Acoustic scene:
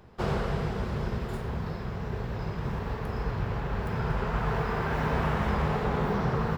elevator